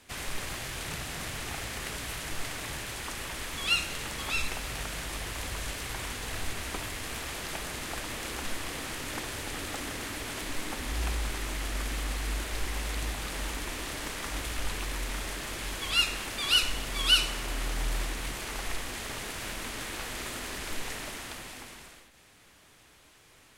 Female Tawny in the rain
Female Tawney owl calling in a summers night rain shower.
Rain-birds, Owl, Tawny-owl